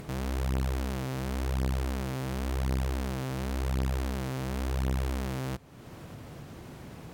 Detuned Sawtooths C1
Detuned sawtooths good to make bass sounds
Sylenth1, 128, Detuned, C1, Sawtooths